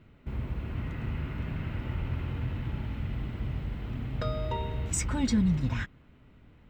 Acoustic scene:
car